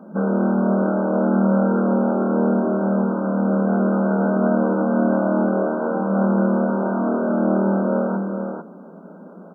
Forest Meditation
Deep meditation, flow and wind, a moment to myself.